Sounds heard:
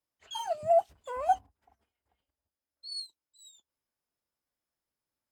dog, domestic animals and pets, animal